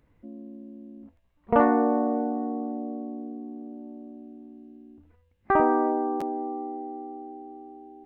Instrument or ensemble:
electric guitar